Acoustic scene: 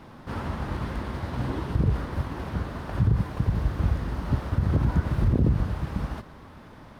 residential area